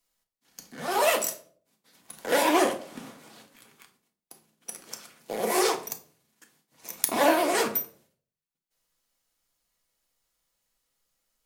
Zipping and unzipping various zipper lengths on a nylon backpack at various speeds and intensities.
unzip, short, bag, nylon, long, zipper, messenger, backpack, zip